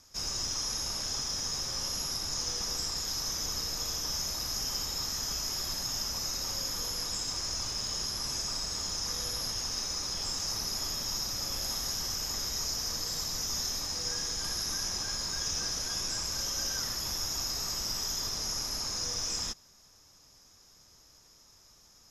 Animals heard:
Plain-winged Antshrike, unidentified bird